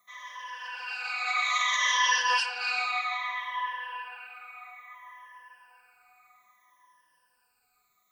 The One Who Knocks Swell
Ominous Snyth swell from my breaking bad inspired track.
[Key: ]
Smoth, Synth-Swell, Film, Synth, Dark, FX, Swell, Public, Evil, Cinematic, Drone, Synth-FX, Synthesizer, Woosh, Sweep, Atmosphere, Breaking-Bad